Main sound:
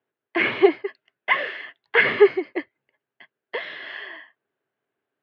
laughter